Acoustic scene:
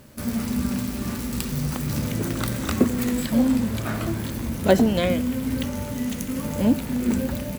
restaurant